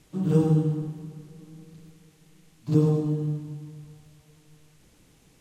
Dum dum dum ambience with the FX 3D
ambience, dum, vocal, voice